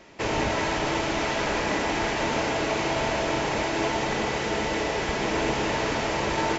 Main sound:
fan